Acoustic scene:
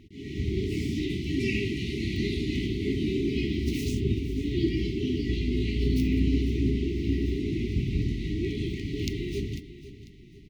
subway station